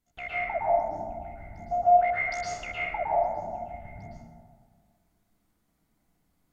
reso squawk loop
Just a shrilly pattern on one note with cascading echoes. Unprocessed output of a JP8000.
shrill, rhythmic, synth, jp8000, echo, loop